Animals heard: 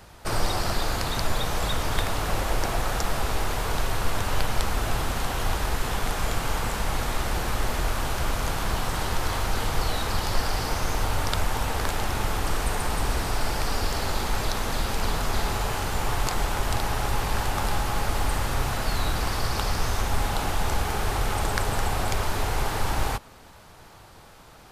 Black-throated Blue Warbler, Eastern Chipmunk, Ovenbird, Pine Warbler